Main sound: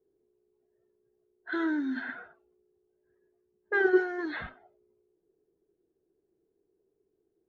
sigh